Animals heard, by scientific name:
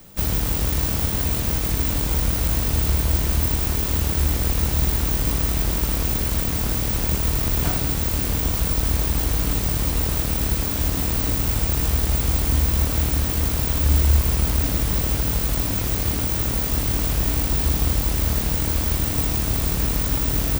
Poecilimon zwicki